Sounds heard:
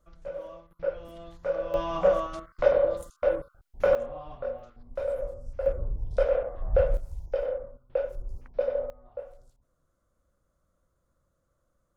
singing, human voice